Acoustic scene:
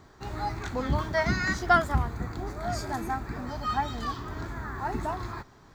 park